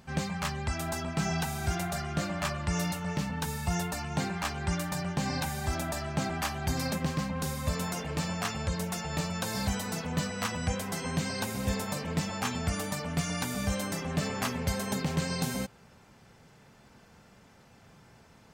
Short loops 12 03 2015 1
made in ableton live 9 lite
- vst plugins : Alchemy, Strings, Sonatina Choir 1&2, Organ9p, Microorg - Many are free VST Instruments from vstplanet !
you may also alter/reverse/adjust whatever in any editor
gameloop game music loop games organ sound melody tune synth happy
gameloop, organ, synth